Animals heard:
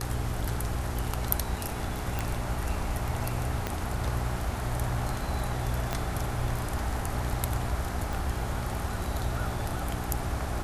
American Crow, Black-capped Chickadee, Northern Cardinal